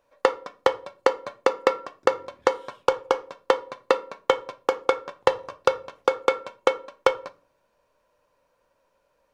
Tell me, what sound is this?
Tamborim, levada de samba.
brazil, brazilian, mpb